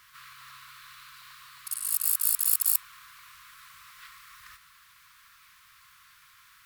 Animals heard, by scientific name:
Bicolorana bicolor